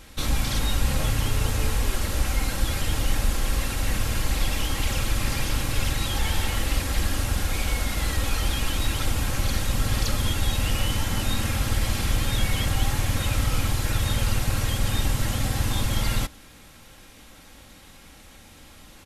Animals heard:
Pygmy Batis